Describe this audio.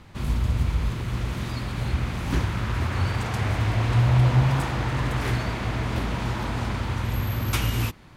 Filling Car
Not a great recording. But is some ambience from a service station while filling a car. The microphones were rest on the roof of the car separated by about 15 cm. Recording chain: Panasonic WM61A (microphones) - Edirol R09HR (digital recorder).
automotive, car, car-care, diesel, filling, fuel, gas-station, petrol, petrol-station, pump, service-station